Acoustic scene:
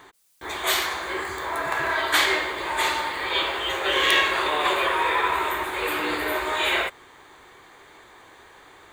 crowded indoor